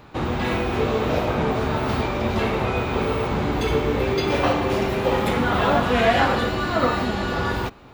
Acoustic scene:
restaurant